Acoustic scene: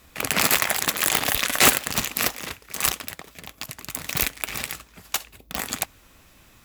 kitchen